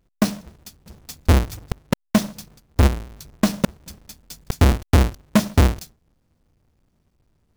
Spiffy Spank
Drum loop, 70 bpm, 4/4, 2 bars, reassembled with ReCycle.
drums, loop